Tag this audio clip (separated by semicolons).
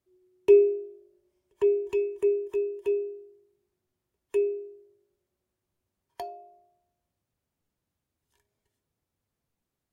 musical-instrument; instrument; african; toy; tone; thumb-piano; plucked